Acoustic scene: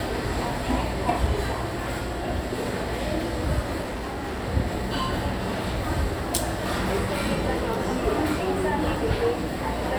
crowded indoor